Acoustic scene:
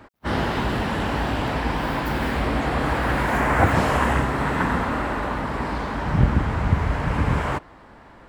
street